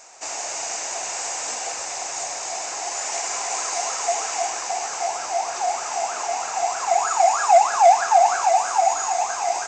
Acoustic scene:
street